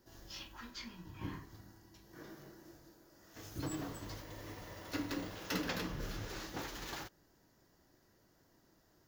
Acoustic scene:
elevator